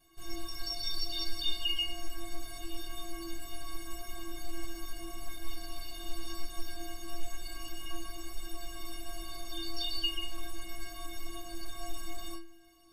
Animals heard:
Black-and-white Warbler, Mourning Warbler